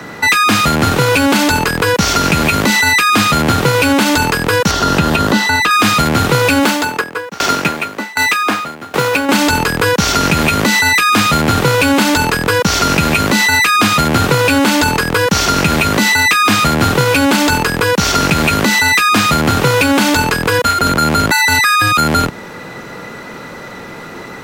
8bit drum
Used ableton to pay homage to the gameboy and made some 8 bit songs.
fun, game-music, decimated, retro, cartoon, mix, chiptune, chiptunes, 8-bit, chip, video-game, 8bit, vgm, arcade